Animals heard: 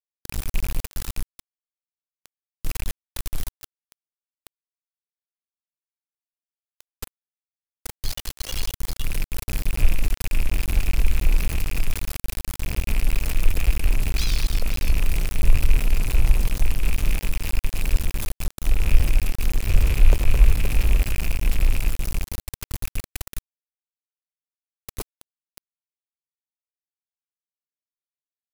Eurasian Skylark, Hawaii Amakihi, House Finch